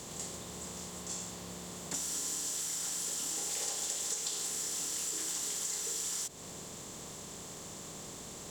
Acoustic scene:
restroom